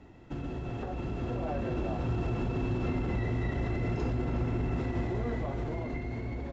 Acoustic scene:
subway